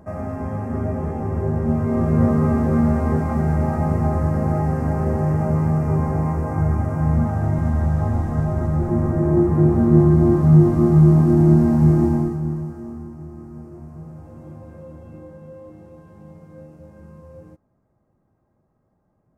Ambient Wave 38
Looping, Ambiance, Drone, commercial, Ambient, Atmosphere, Piano, Cinematic, Sound-Design, Loop, Drums